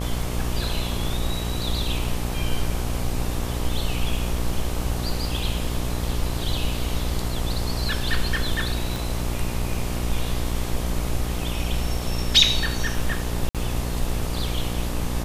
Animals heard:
American Robin, Black-throated Green Warbler, Blue Jay, Common Yellowthroat, Eastern Wood pewee, Red-eyed Vireo